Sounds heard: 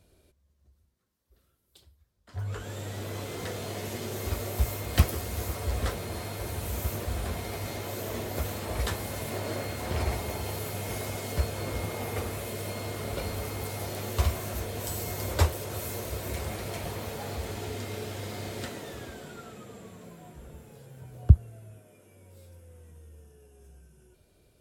vacuum cleaner